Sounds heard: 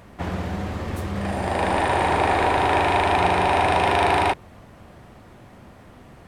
tools